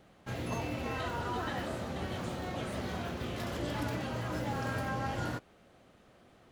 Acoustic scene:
crowded indoor